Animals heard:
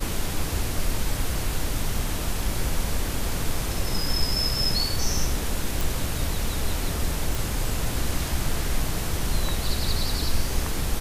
Black-throated Blue Warbler, Black-throated Green Warbler, Yellow-rumped Warbler